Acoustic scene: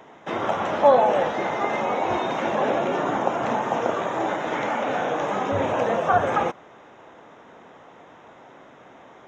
crowded indoor